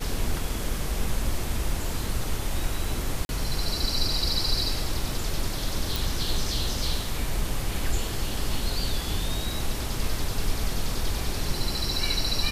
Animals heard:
Chipping Sparrow, Eastern Wood pewee, Ovenbird, Pine Warbler, White-breasted Nuthatch